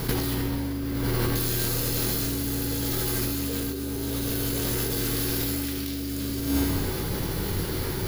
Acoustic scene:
restroom